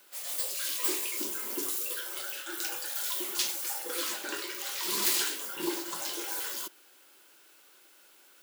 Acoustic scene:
restroom